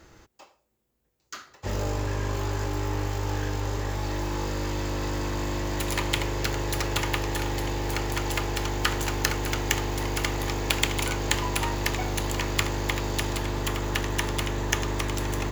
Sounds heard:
coffee machine, keyboard typing, phone ringing